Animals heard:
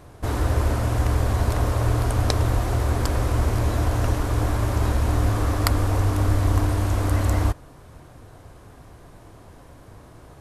White-breasted Nuthatch